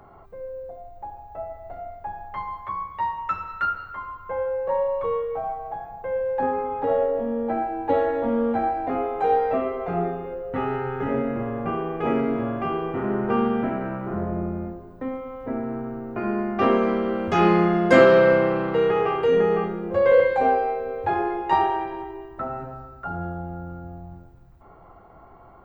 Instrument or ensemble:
solo piano